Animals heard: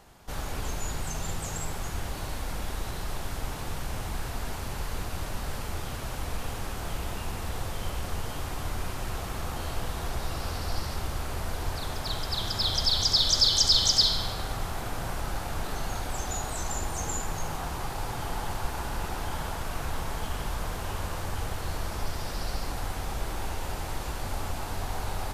Blackburnian Warbler, Ovenbird, Pine Warbler, Scarlet Tanager